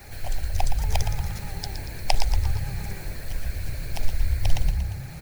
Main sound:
mosquito